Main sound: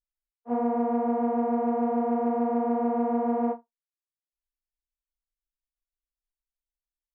truck